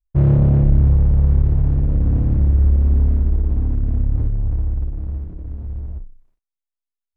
Cherno Alpha Final
rim, Jaeger, Alpha, Cherno, pacific, distortion, Horn